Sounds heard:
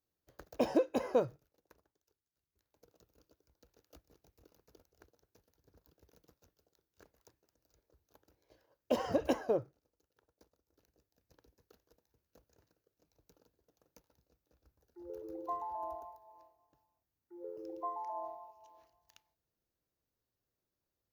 keyboard typing, phone ringing